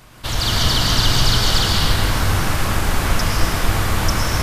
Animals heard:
Ovenbird, Unknown Mammal